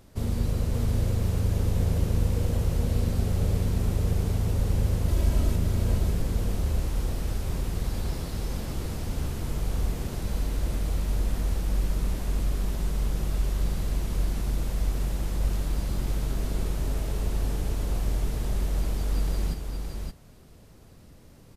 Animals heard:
Hermit Thrush, Magnolia Warbler, Yellow-rumped Warbler